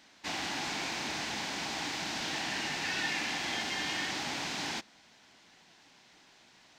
birds in park filtered
various birds in a city park. hipass, noise filtered, normalized
birds, ambience, park, city